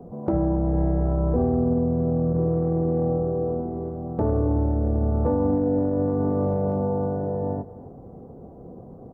Flash piano ambient
I self composed this thing of The Flash on piano
ambient, background, cinematic, drama, dramatic, film, movie, piano, sad, soundtrack, sountracks, suspense, tragedy